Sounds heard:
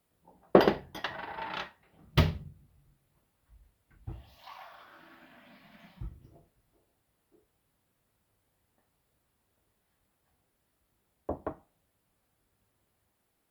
cutlery dishes, running water, wardrobe drawer open close